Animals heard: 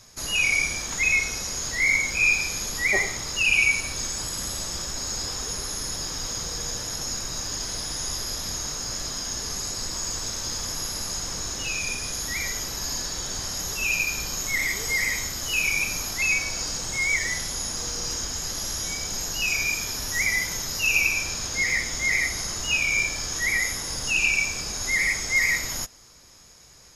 Amazonian Motmot, Cinereous Tinamou, Gray-fronted Dove, Hauxwell's Thrush